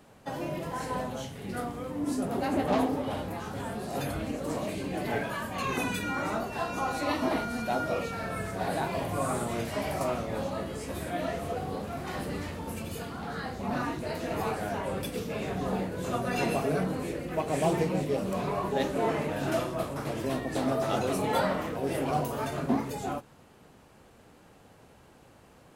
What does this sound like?
This is a recording of a traditional brazilian family restaurant opening and getting crowded during a sunny beautiful weekend in Rio de Janeiro.
stereo, plates, forks, restaurant